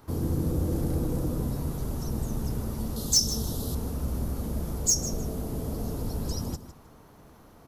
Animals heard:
Rufous-capped Warbler